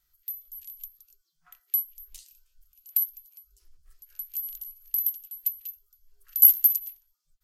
Chain Rattling - 1
SFX - Chains being rattled outside, variation in the intensity of the rattling. Recorded outside using a Zoom H6 Recorder,